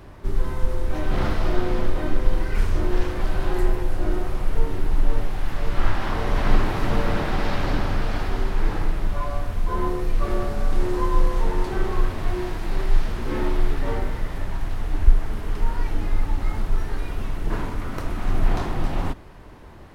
Hotel do Mar 2012-2
Hotel do Mar,Sesimbra, Portugal 19-Aug-2012 22:46, recorded with a Zoom H1, internal mic with standard windscreen.
Ambiance recording.
My room had a balcony next to the hotel bar. There is the sound of live piano music, people in the bar balcony, sound of glasses and the seawaves on the beach below.
For this recording I had just repositioned the mic to capture the sound of a boat approaching the beach. The humm of the engine can be heard during the first half of this recording.
Close to the end of the recording the piano music ends. Although there were several people in the bar, only one person claps briefly. How sad...